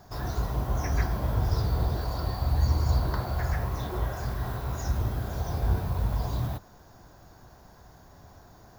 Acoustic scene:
park